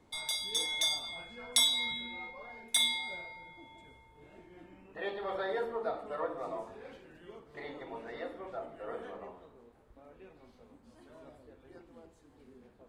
Second bell to race #3
Recorded 2012-09-29 12:30 pm.